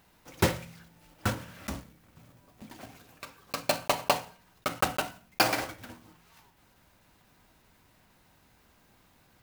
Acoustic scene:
kitchen